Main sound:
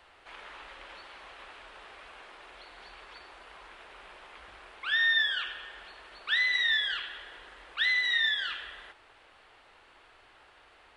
bird chirp